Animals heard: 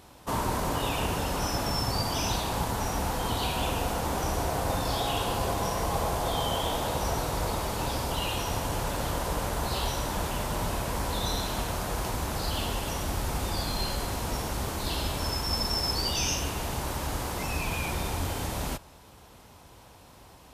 Black-throated Green Warbler, Blue Jay, Eastern Wood pewee, Red-eyed Vireo